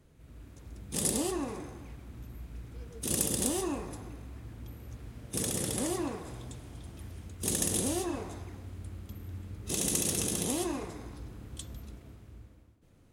Impact wrench working in the open air :)
Recorded witch Lenovo p2 smartphone.